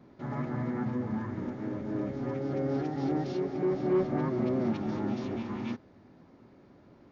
Satan sings a lullaby
hell, RPG, Horror, sound, play, words, back, spooky, satanic, game, wtf, me, voice, creepy, devil